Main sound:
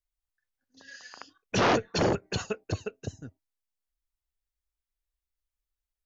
cough